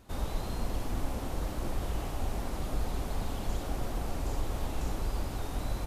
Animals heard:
Eastern Wood pewee, Ovenbird